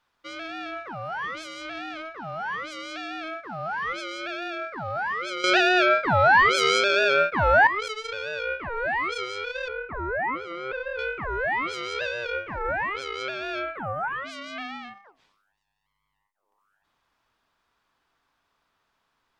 third, stuck with an alien,(small room)
3, homemadevocoder, vocodervice1